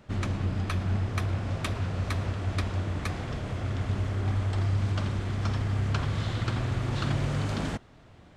construction site 2
Many noises from the construction site.
machine, construction-site, work, machinery, ambient, noise, building, field-recording